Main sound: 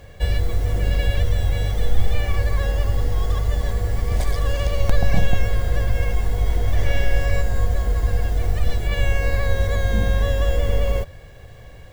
mosquito